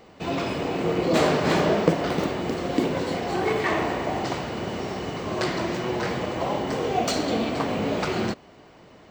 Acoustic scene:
subway station